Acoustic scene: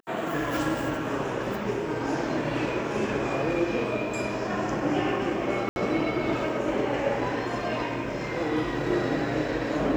crowded indoor